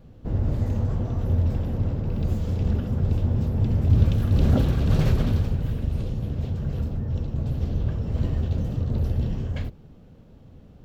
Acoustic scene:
bus